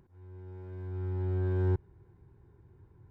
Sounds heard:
bowed string instrument, musical instrument, music